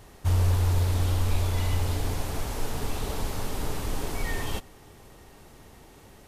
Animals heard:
Wood Thrush